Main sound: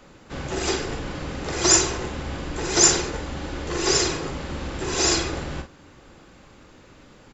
slide rail